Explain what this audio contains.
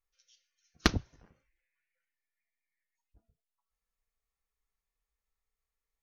Great Punch #2
This is a Really Awesome Punch sound effect, use it baby! Also look up "Punch Hard" Which is a great punch sound effect I made that is arguably better!
Great, Brutal, Punch, Hard